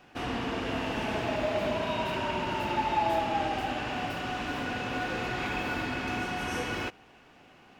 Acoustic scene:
subway station